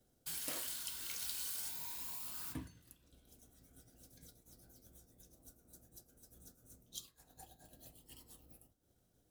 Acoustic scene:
restroom